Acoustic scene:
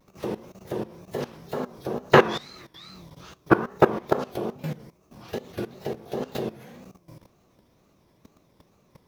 kitchen